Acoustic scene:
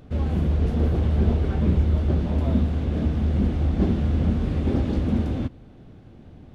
subway